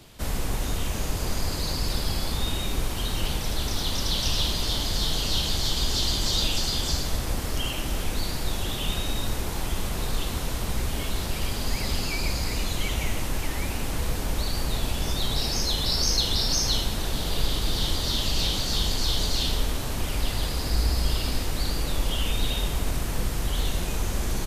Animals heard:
Black-and-white Warbler, Common Yellowthroat, Eastern Wood pewee, Ovenbird, Pine Warbler, Red-eyed Vireo, Rose-breasted Grosbeak